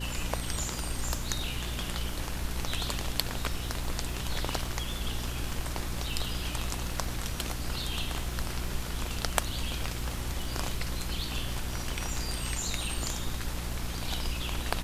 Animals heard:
Blackburnian Warbler, Red-eyed Vireo